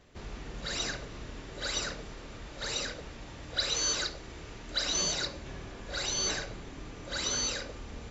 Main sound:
slide rail